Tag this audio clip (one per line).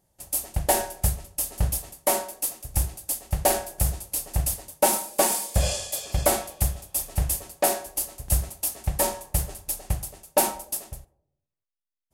beat
drum
loop
remix
roseanna
toto